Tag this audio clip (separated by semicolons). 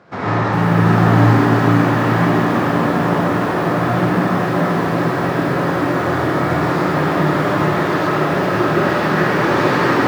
Avenida; Movimento; veis